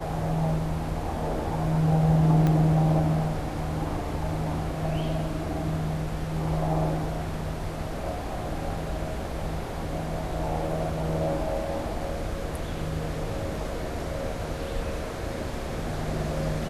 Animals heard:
Great Crested Flycatcher